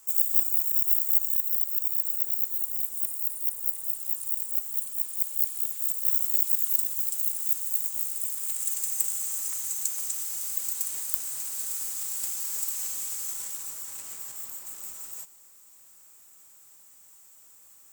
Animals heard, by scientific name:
Metrioptera buyssoni